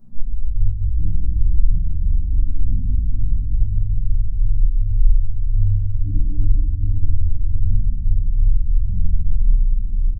room tone small noisy distant traffic through partially open window resonate in plaster box room Kampala, Uganda, Africa 2016
Uganda, room, traffic, small, noisy, distant, Africa, tone